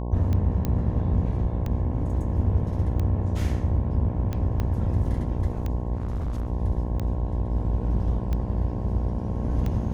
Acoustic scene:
bus